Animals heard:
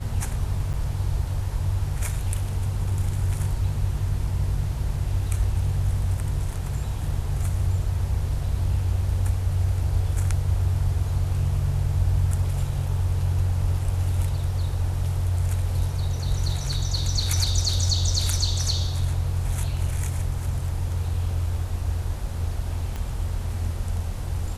Ovenbird